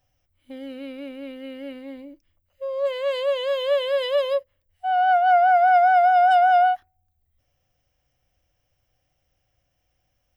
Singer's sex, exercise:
female, long tones